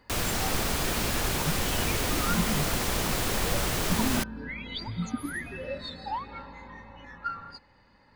Spectral Fragment of Speech
An overtone rich fragment of phased spectral material, told by an idiot, signifying nothing. (Sound and fury to follow)
abstract, electronic, flanging, fragment, FX, overtone, phasing, spectral, sweep